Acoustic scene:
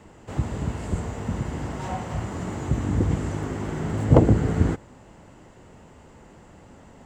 street